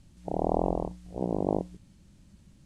phone back texture contact 2
Contact mic edge rubbed against ribbed rubber back texture of a Motorola Moto X.